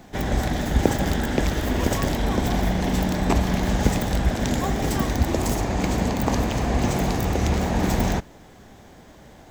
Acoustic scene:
street